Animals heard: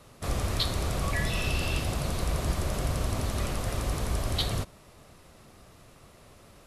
Red-winged Blackbird